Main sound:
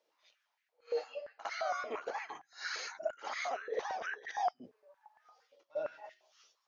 cough